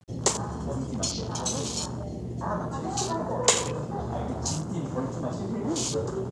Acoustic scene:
cafe